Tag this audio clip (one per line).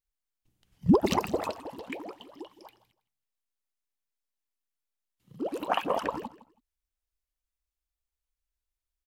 boiling
bubbling
bubbles
underwater
water
bubble